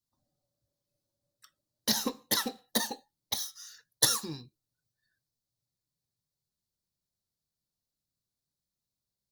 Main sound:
cough